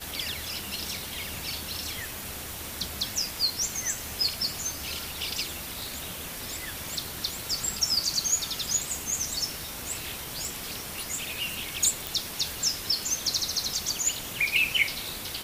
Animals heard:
Amethyst Sunbird